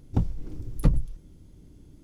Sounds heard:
car, motor vehicle (road), vehicle